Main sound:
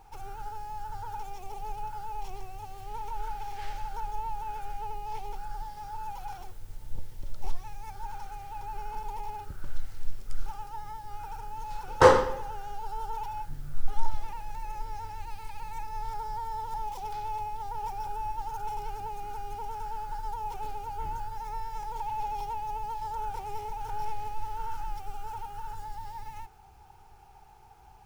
mosquito